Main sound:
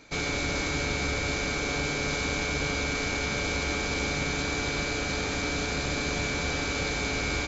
pump